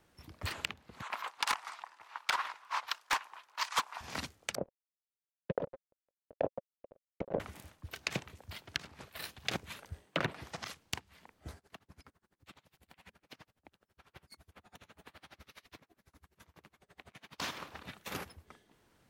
footsteps snowshoes old wood1 very packed path clacky
packed, old, wood, footsteps